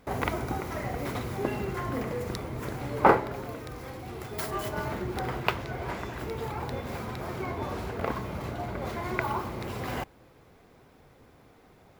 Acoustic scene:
crowded indoor